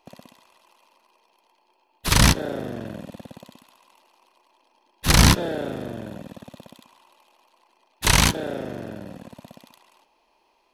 Fuji f7vh pneumatic angle grinder started four times.